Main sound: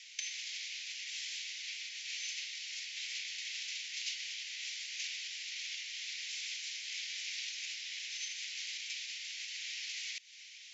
fan